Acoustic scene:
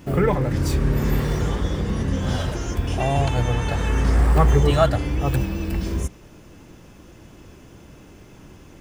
car